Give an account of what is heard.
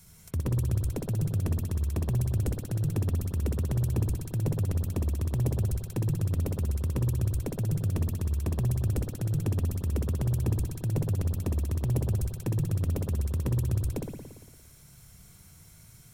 Loop created in NI Reaktor
loop, reaktor, glitch